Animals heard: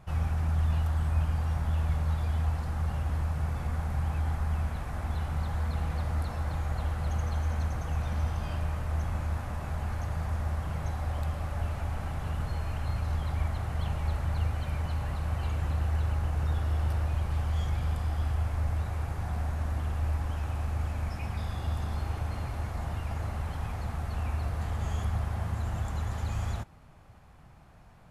American Robin, Blue Jay, Downy Woodpecker, Northern Cardinal, Red-winged Blackbird